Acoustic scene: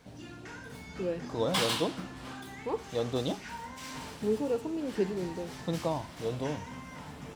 restaurant